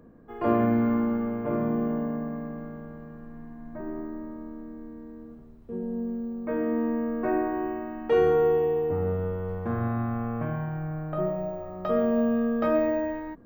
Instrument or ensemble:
solo piano